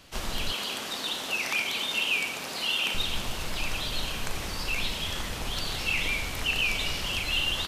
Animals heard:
American Robin, Red-eyed Vireo